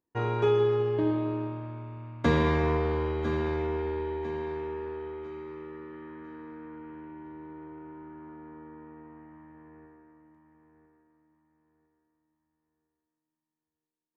Basement Pianist (Ambient Piano Snippet)
This is a short piano snippet (D-sharp minor) that I've recorded while playing around on my keyboard. It was recorded (MIDI) and edited with Ableton Live and Sound Forge Pro. I used a tube effect to warm it up and reverb and delay for atmosphere.
ambient, grand, improvised, keyboard, keys, music, piano, reverb, snippet